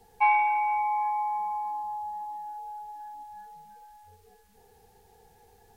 These are sounds made by hitting gas bottles (Helium, Nitrous Oxide, Oxygen etc) in a Hospital in Kent, England.
percussion, hospital, metal, gas, gong, bottle